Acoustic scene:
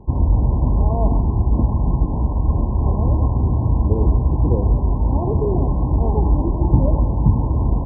park